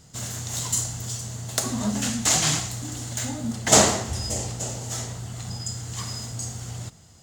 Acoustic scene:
restaurant